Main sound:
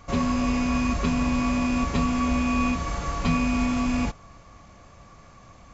slide rail